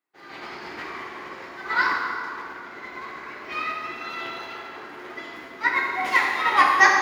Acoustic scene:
residential area